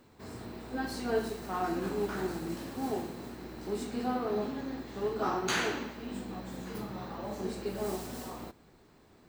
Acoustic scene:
cafe